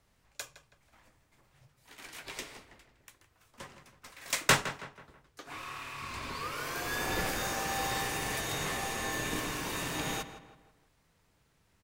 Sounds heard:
footsteps, light switch, vacuum cleaner